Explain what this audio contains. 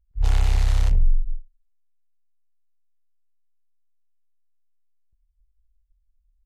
Improvized Reaper Horn
I cant remember which sound I downloaded as a base for this sound, but It was a monotone one.
I added some distortion and equalization, exported that, re-imported it and overlayed more distortion, did some more equalization and made a smooth introduction to the sound with the Fruity Fast LP filter in Fl studio. I was mainly inspired by the drones from Oblivion, the short saw-burst sound they made when they asked for identification, and of course, Mass effect reapers.